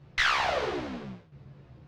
sfx-fuzz-sweep-3
Made with a KORG minilogue
fx, game, synthesizer, sfx, sound, effect